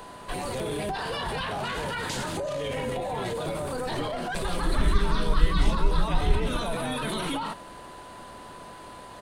Pub in summer
This pub, tavern is summer outdoor on a pleasure resort near Danube. Enaugh a voatile tribe and these sounds, burble come midnight too.